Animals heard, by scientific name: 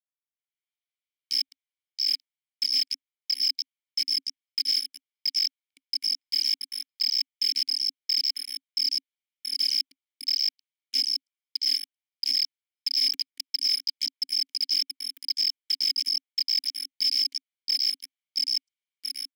Gryllus assimilis